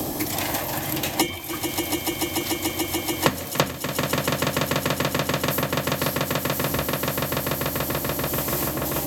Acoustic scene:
kitchen